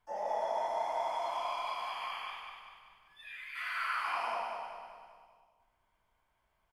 Male Inhale scream 1
Male screaming by inhaling in a reverberant hall.
Recorded with:
Zoom H4n
creature, monster, inhale, male, schrill, shriek, scream, animal